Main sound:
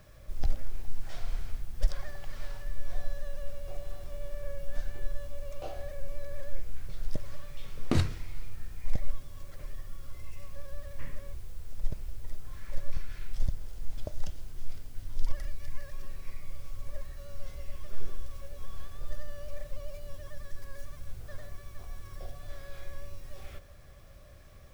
mosquito